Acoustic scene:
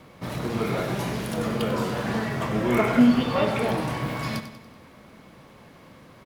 crowded indoor